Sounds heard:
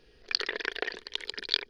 sink (filling or washing), domestic sounds and home sounds